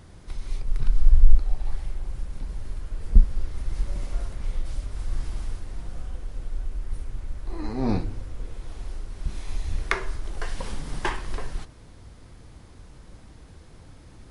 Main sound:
snoring